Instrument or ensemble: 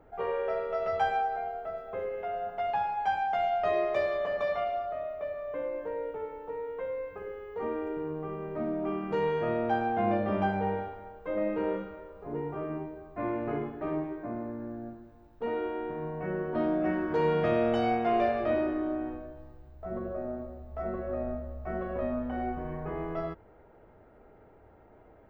solo piano